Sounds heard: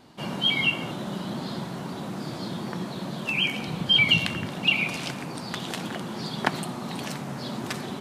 bird vocalization and bird call and bird song, bird, wild animals, animal